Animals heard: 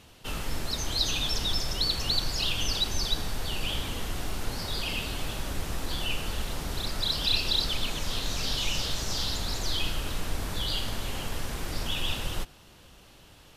Chestnut-sided Warbler, Indigo Bunting, Mourning Warbler, Ovenbird, Red-eyed Vireo